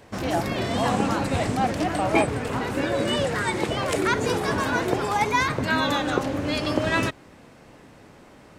bcnt market square
Recording made on saturday evening in the middle of the Market Square. Marantz PDM-660 recorder, Audio Technica BP4029(AT835ST) mic